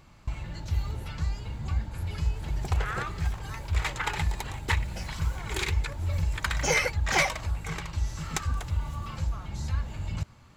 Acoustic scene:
car